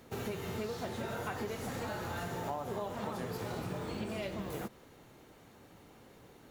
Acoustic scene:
cafe